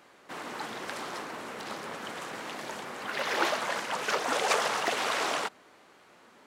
20061208.waves.03.mono
sound of waves, a windy day in a marshland. Mono recording.
wind, field-recording, water, autumn, waves, marshes, ambiance, nature